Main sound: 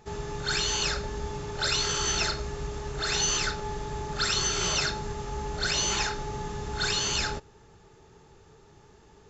slide rail